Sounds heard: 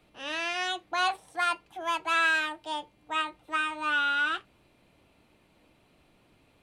speech, human voice